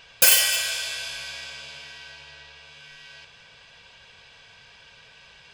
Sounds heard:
hi-hat, cymbal, percussion, musical instrument, music